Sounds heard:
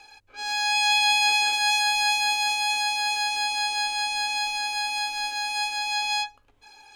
bowed string instrument, musical instrument, music